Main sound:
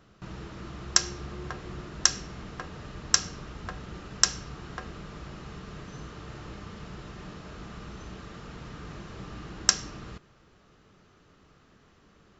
valve